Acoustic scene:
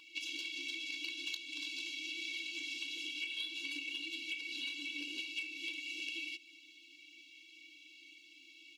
subway station